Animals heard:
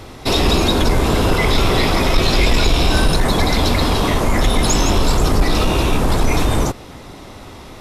Common Grackle, Red-winged Blackbird